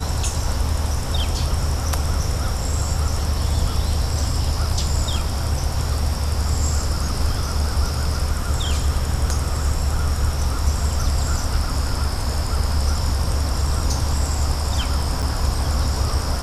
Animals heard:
American Crow, Cedar Waxwing, Northern Flicker, Swamp Sparrow